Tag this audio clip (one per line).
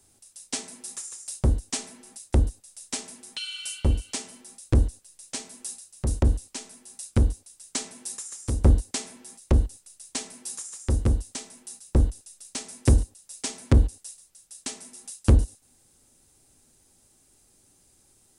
funk
drum
free
shark
producer
samples
space
manikin
robot
time
jazz
london